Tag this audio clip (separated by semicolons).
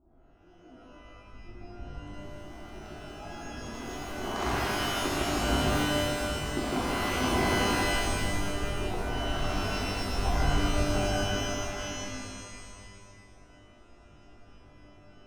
campus-upf; UPF-CS13; tin-foil